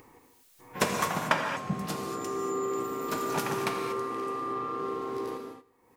MITSUBISHI IMIEV electric car WHEEL mechanism ext
electric car WHEEL mechanism ext
car, electric, mechanism, WHEEL, ext